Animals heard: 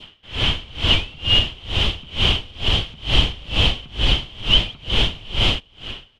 Blue-naped Mousebird